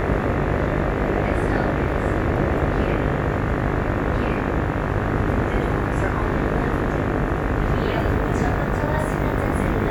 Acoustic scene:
subway